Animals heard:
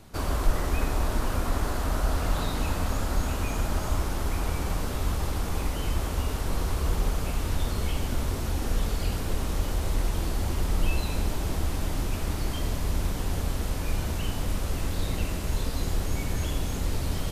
Black-and-white Warbler, Red-eyed Vireo